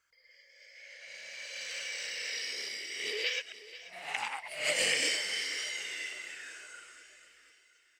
Demon Dying 1
A simple sound of a demon or paranormal creature dying or choking.
expire, die, choke, scary, horror, paranormal, ghostly, spectre, ghost, creepy, choking, evil, dying, demon, nightmare, devil, hiccup, spooky